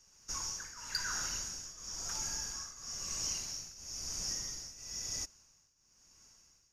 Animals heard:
Black-faced Antthrush, Mealy Parrot, Thrush-like Wren